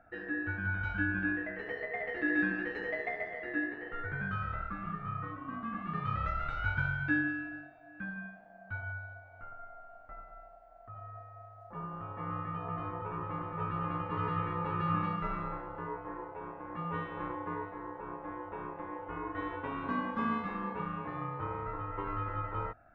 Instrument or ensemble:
solo piano